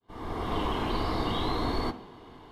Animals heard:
Eastern Wood pewee, Red-eyed Vireo